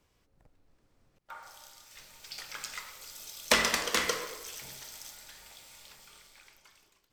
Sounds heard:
water